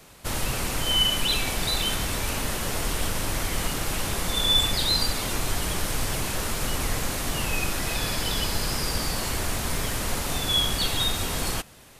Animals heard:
Hermit Thrush, Orange-crowned Warbler